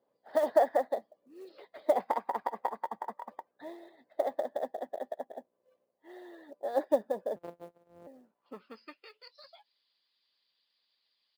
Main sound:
laughter